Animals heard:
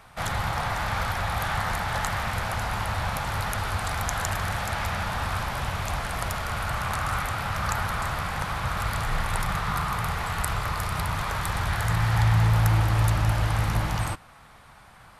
unidentified bird